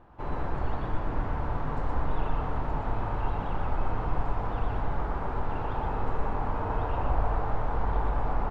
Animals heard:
Black-throated Blue Warbler, Red-breasted Nuthatch, Red-eyed Vireo